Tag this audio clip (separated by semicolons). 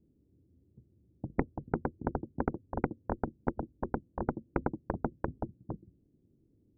footsteps; steps; walking